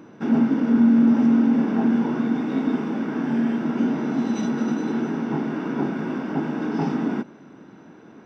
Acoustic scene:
subway